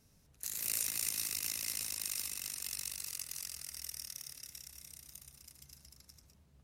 Small motor; close
Small water toy motor running and fading out
small-motor, toy